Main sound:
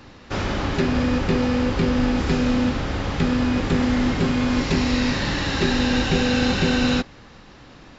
slide rail